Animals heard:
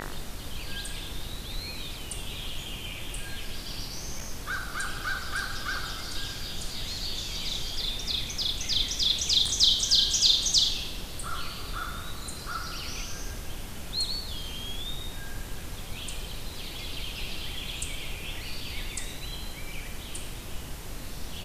American Crow, Black-throated Blue Warbler, Blue Jay, Eastern Wood pewee, Ovenbird, Red-eyed Vireo, Rose-breasted Grosbeak, Veery